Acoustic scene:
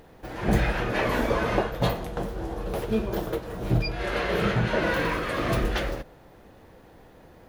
elevator